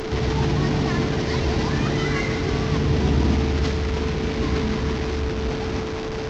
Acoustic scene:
residential area